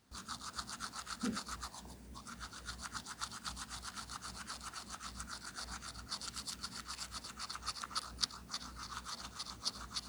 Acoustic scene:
restroom